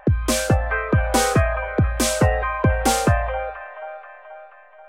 Some weird little loops made in FLS6... Kind of a mix between a simple slowed down dance beat and some odd percussionate sounds.